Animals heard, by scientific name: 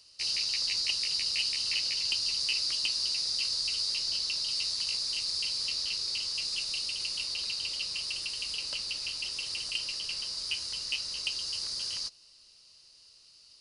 Sphaenorhynchus surdus